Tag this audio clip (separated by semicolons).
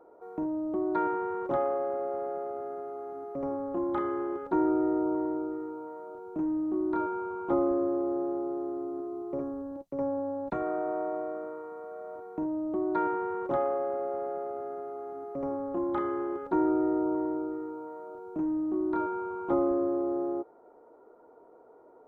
lo-fi; sample; loops; melody; loop; Epiano; piano